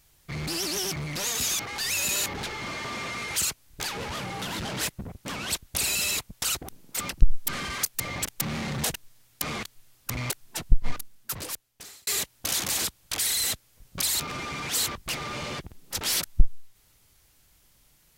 Tape noises - sqiggles, slowing down, speeding up, pausing
Tape noises created by speeding up and slowing down cassette tapes and manipulating the pause button.
mechanical, noise, music, tape